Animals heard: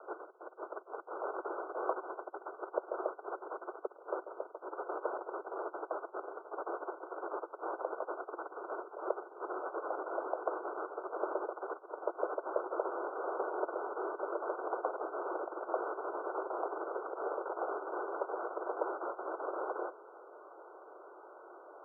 Black-throated Blue Warbler, Blackburnian Warbler, Ovenbird, Yellow-bellied Sapsucker